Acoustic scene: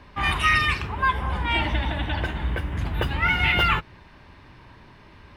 park